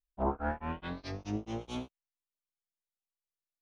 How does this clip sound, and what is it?
Transformers transformation sound like, creating in serum